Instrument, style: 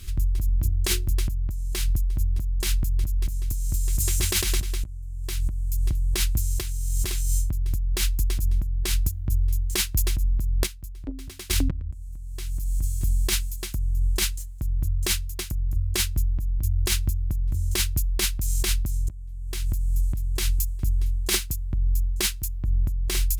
drum kit, rock